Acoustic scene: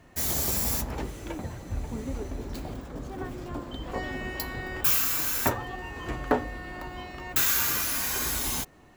bus